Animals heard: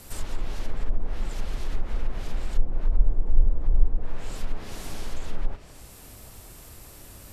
White-crowned Sparrow